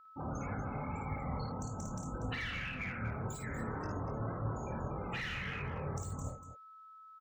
Red-billed Chough (Pyrrhocorax pyrrhocorax) calling, other birds (Great Tit), bleating goats and buzzing insects in background. Sennheiser MKH60 + MKH30 into Shure FP24 preamp, Olympus LS10 recorder. Recorded at the Sierra de Grazalema, Cadiz (S Spain) near a place known as 'Salto del Cabrero'
mountain, ambiance, bleating, goat, nature, field-recording, chough, insects